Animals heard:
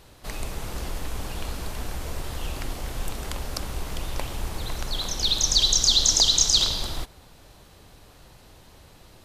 Ovenbird, Red-eyed Vireo